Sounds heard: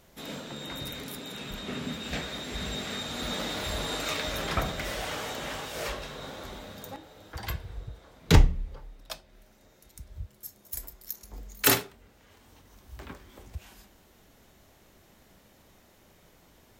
door open close, footsteps, keychain, light switch, vacuum cleaner